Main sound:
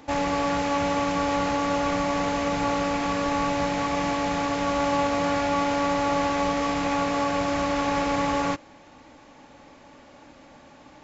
fan